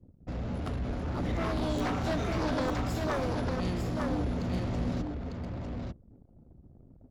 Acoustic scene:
restaurant